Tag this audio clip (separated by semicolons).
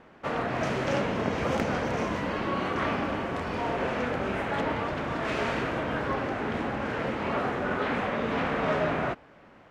Airport; Ambience; Announcement; Field-Recording; crowd